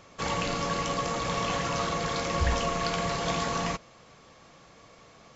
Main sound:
pump